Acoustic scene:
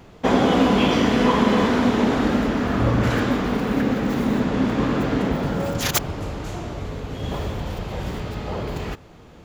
subway station